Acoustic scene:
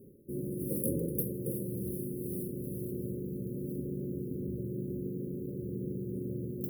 restroom